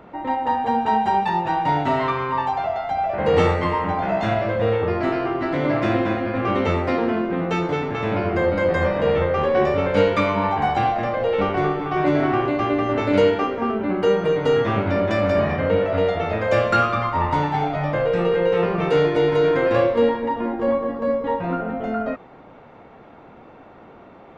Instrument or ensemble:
solo piano